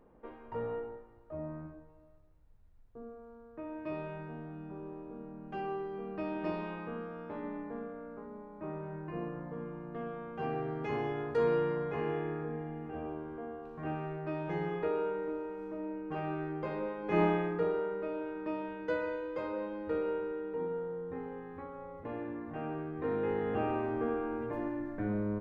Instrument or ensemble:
solo piano